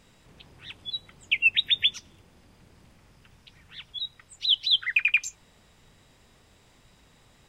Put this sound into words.
Nightingale Denmark
Recording of thrush nightingales in Denmark.
field-recording, bird